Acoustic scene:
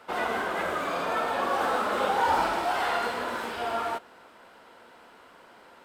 crowded indoor